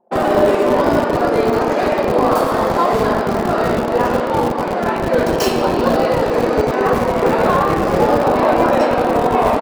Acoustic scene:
cafe